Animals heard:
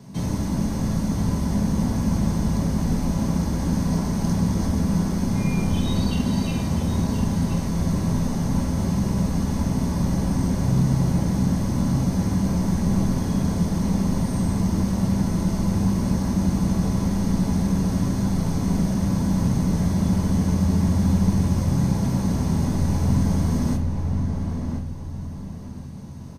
Hermit Thrush